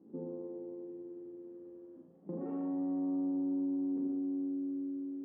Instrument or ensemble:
electric guitar